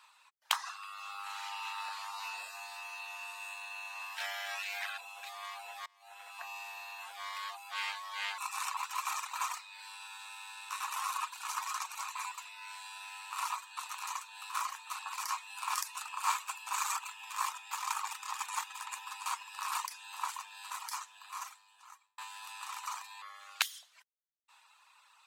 Hair Clippers / Hair-cut with Clippers. In hand and in use.